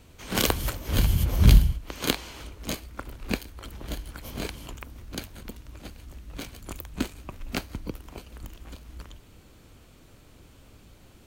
Me eating a pretzel